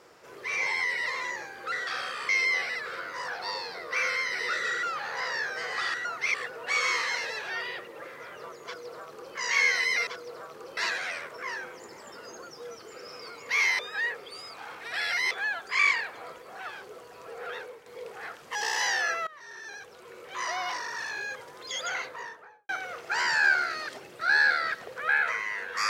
This was recorded between 05:00 and 05:30 on the 6th August, 2018. The main birds that can be heard are black-headed gulls, with greylag geese. Other species include woodpigeons and Egyptian geese.
The recording was made with a Sennheiser K6/ME66 attached to a Zoom H5. The volume has not been altered (apart from some fades) and several recordings were put together. These were added in the order they were recorded. No noise reduction. Editing was completed using Audacity.